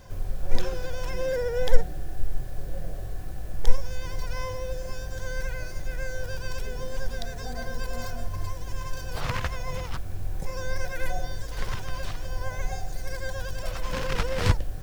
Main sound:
mosquito